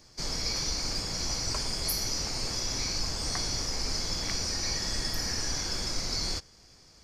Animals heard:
Amazonian Barred-Woodcreeper